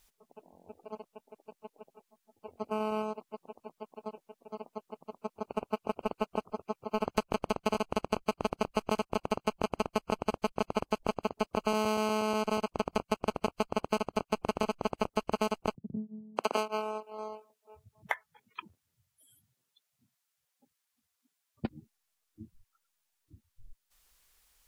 Recorded with a laptop and my cell phone this is the sound you have all heard before. Use it wisely, I suspect it will take off like that richard hung song.
glitch, buzz